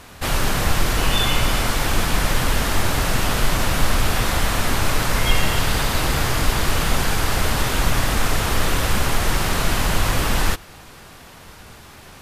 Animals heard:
Dark-eyed Junco, Wood Thrush